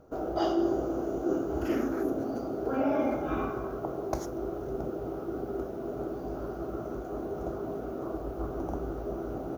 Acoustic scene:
elevator